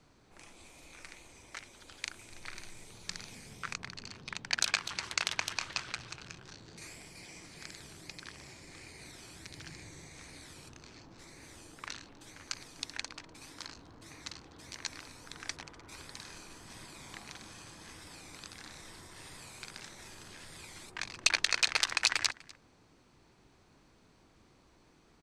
Graffiti - Dose schütteln und sprayen
Shaking a graffiti can, spraying paint onto a wall
can, field-recording, graffiti, paint, shaking, spray, spraying